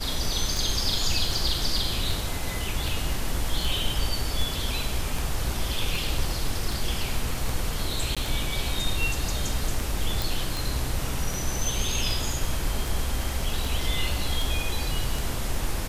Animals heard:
Black-throated Green Warbler, Eastern Wood pewee, Hermit Thrush, Ovenbird, Red-eyed Vireo